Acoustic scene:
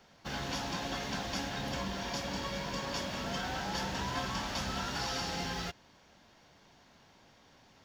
park